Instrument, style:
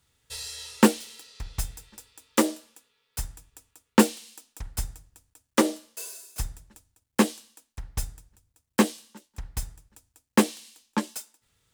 drum kit, rock